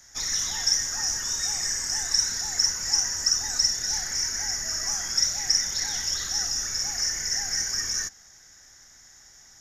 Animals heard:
Black-fronted Nunbird, Black-tailed Trogon, Dusky-capped Greenlet, Forest Elaenia, White-lored Tyrannulet, Wing-barred Piprites, Yellow-margined Flycatcher